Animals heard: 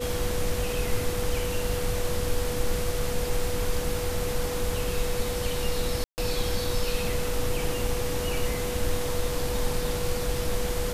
American Robin, Ovenbird